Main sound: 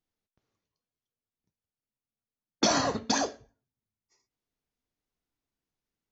cough